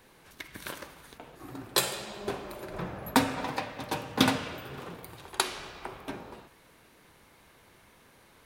A sonic illustration of after long workday coming home people recorded with a Samsung S6 Edge+ and edited with Audacity
street, shower, door, letterbox